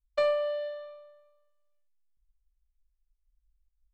120 Concerta piano 05
layer of piano
loop, layer